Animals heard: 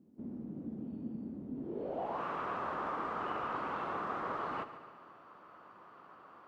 Black-throated Green Warbler, Red-eyed Vireo